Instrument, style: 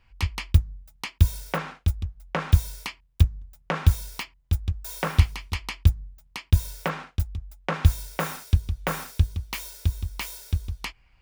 drum kit, afrobeat